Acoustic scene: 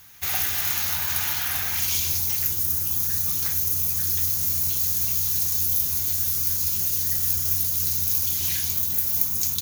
restroom